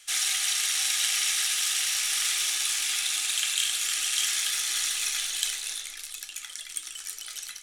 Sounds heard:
rattle (instrument), percussion, musical instrument, music